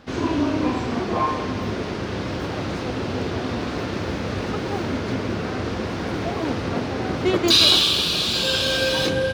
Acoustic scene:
subway